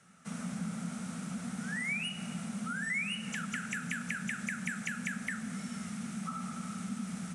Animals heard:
Northern Cardinal